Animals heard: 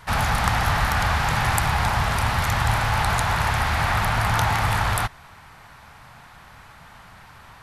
unidentified bird